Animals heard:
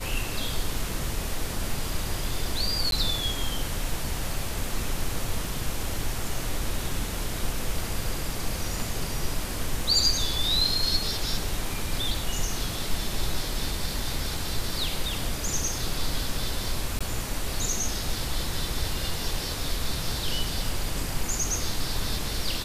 Black-capped Chickadee, Blue-headed Vireo, Brown Creeper, Dark-eyed Junco, Eastern Wood pewee, Great Crested Flycatcher, Hermit Thrush